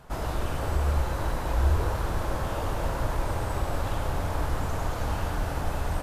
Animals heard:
Cedar Waxwing, Red-breasted Nuthatch